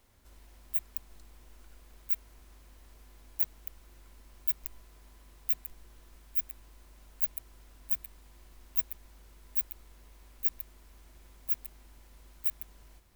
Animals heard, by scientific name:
Phaneroptera falcata